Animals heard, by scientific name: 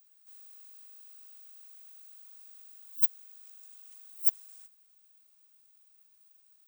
Poecilimon nobilis